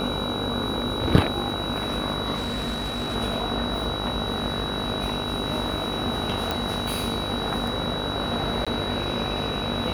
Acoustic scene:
crowded indoor